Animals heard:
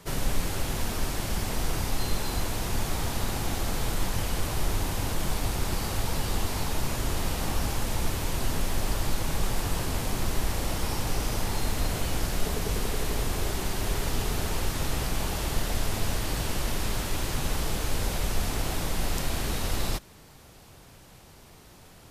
Black-throated Green Warbler, Ovenbird, Pileated Woodpecker